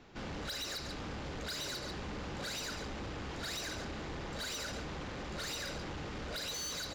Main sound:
slide rail